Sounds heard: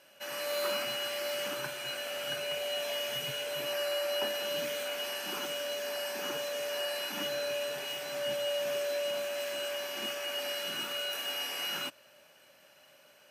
vacuum cleaner